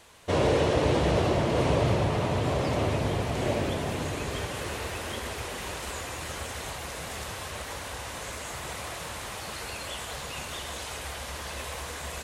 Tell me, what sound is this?
countryside : horse, dog, dogs, birds